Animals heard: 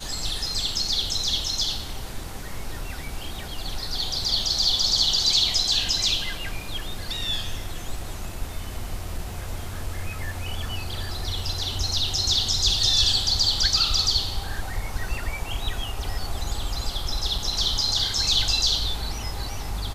Blackburnian Warbler, Blue Jay, Ovenbird, Swainson's Thrush, Unknown